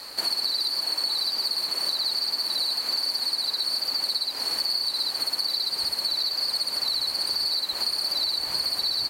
Recording of summer evening's crickets